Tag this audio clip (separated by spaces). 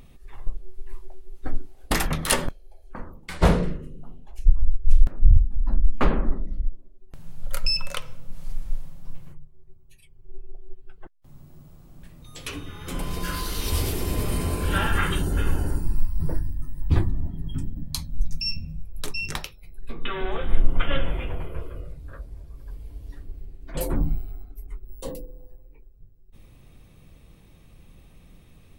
sounds indoor handhold life equipment